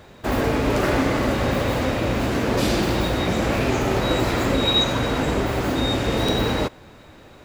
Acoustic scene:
subway station